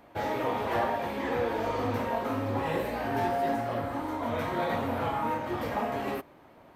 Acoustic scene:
crowded indoor